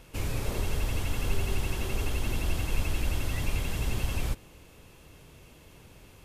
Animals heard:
American Robin, Red-breasted Nuthatch